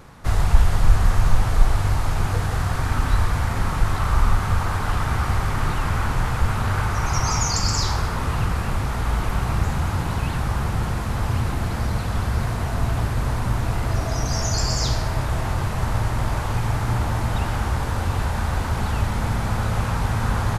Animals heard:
Chestnut-sided Warbler